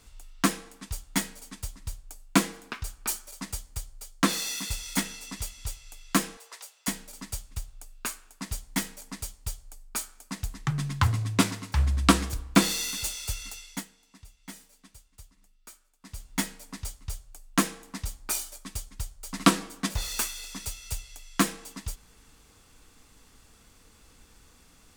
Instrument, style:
drum kit, middleeastern